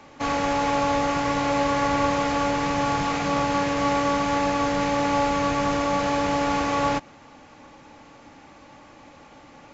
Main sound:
fan